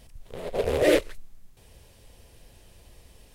zoom H4.
pulling the yoga mat with my hand and letting it slip.
mat, rubber, rubbing, squeak, yoga